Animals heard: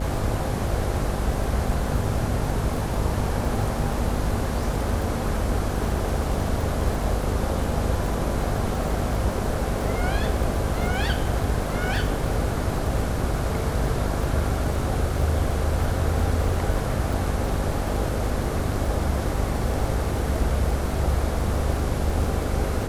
Wood Duck